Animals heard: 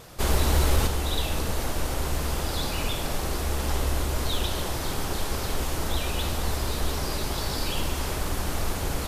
Common Yellowthroat, Ovenbird, Red-eyed Vireo